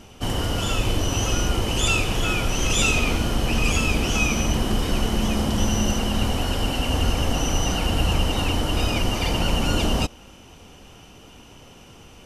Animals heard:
Brown Jay, Laughing Falcon